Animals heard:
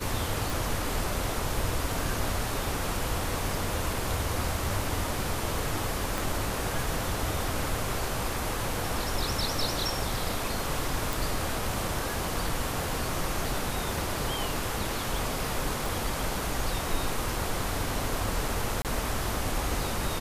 MacGillivray's Warbler, Mountain Chickadee